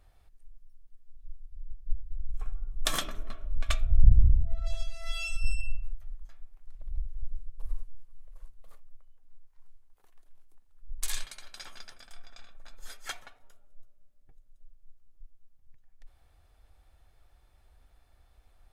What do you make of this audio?
Metal Door
A wrought iron gate in Tzia